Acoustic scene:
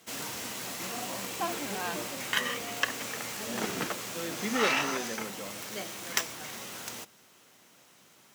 restaurant